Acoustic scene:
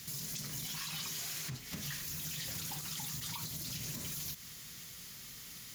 kitchen